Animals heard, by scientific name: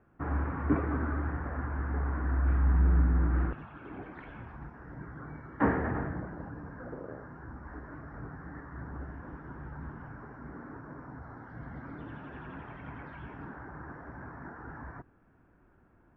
Tibicina haematodes